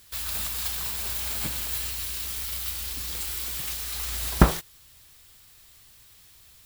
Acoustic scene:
kitchen